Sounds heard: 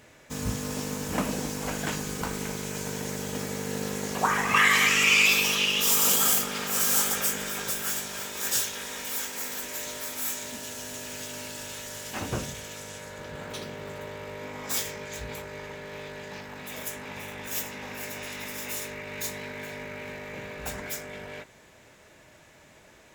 coffee machine, running water, window open close